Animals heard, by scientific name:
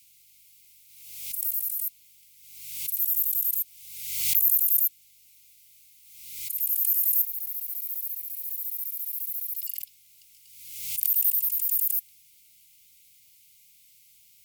Sorapagus catalaunicus